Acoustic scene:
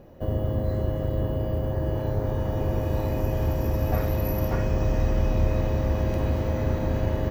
bus